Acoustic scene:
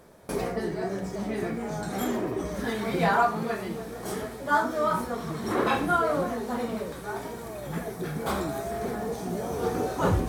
cafe